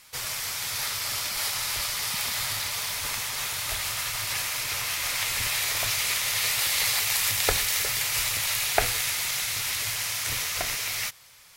The sizzeling sound of ground meat in a wok.